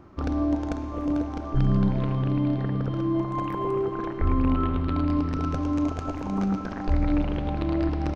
BCO - tram ride on a sunny day - 2022-08-12
A drifting melodic patch with filtered percussion.
ambient, drone, experimental, idm, melodic, modular, rack, relax, relaxing, soundscape, synthesis, vcv